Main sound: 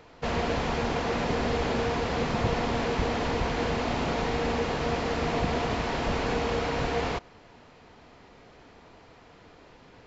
fan